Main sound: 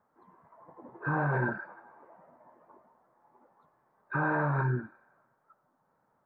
sigh